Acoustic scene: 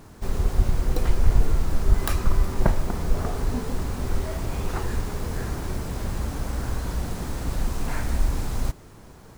park